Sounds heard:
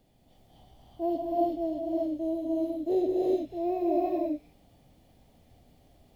speech, human voice